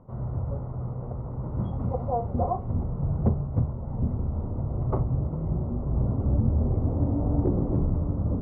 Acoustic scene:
bus